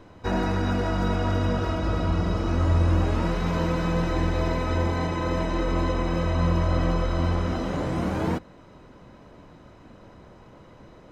Epic music created for various purposes. Created with a synthesizer, recorded with MagiX studio and edited with audacity.